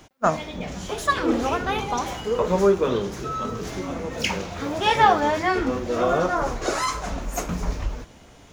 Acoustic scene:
elevator